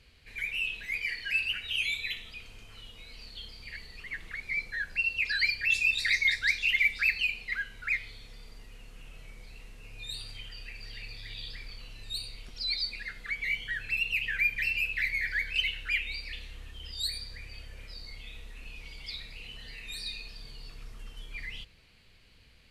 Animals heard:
Hawaii Creeper, Iiwi, Red-billed Leiothrix